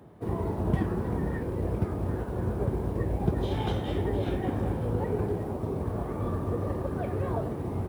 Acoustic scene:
residential area